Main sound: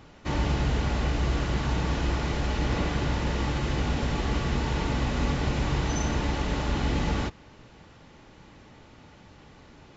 fan